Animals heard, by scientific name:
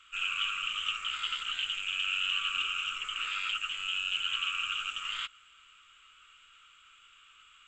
Dendropsophus nahdereri, Leptodactylus latrans, Scinax perereca, Sphaenorhynchus surdus